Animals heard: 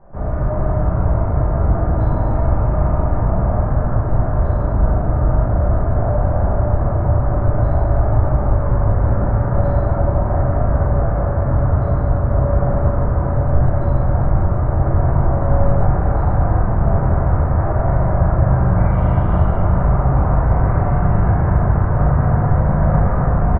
Black-capped Chickadee, Red-winged Blackbird